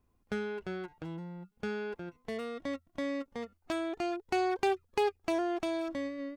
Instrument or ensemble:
acoustic guitar